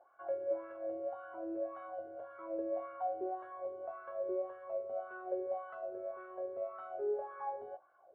s layered piano alt
Repetitive piano melody played on my Casio synth. The same melody played with two different piano settings (ordinary piano and slow-attack piano octave higher). Second take.